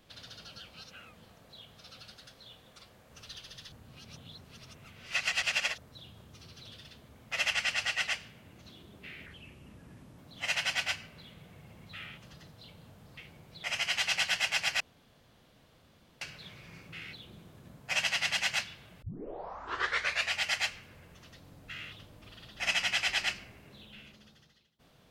Harakka ääntelee, räkättää lähellä. Taustalla pikkulintuja, etäinen lentokone.
Paikka/Place: Suomi / Finland / Vihti
Aika/Date: 27.06.1979